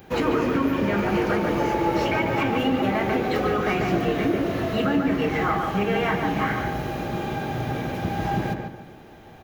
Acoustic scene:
subway